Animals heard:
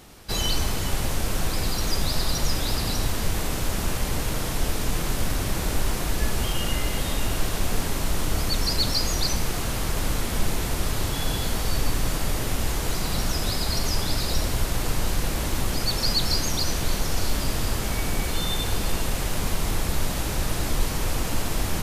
Common Yellowthroat, Hermit Thrush, Magnolia Warbler